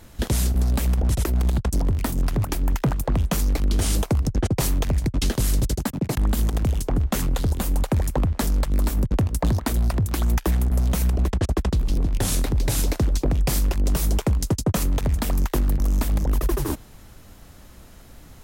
nasty D'n'B loop. 189bpm.